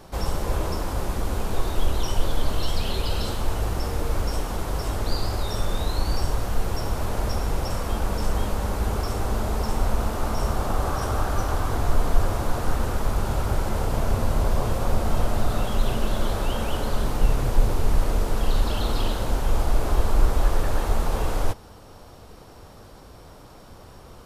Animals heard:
Eastern Wood pewee, Mourning Warbler, Purple Finch